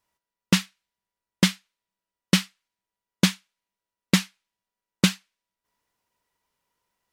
Tiptop SD 133
modular snare tiptop drum
drum, modular, snare, tiptop